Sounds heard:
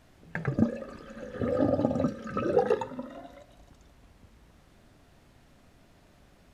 sink (filling or washing), domestic sounds and home sounds